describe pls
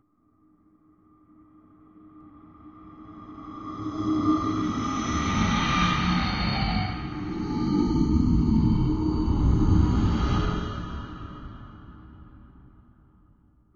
Sort of an unearthly drone, with a bit of a growl near the end.
scary, drone, unearthly, creepy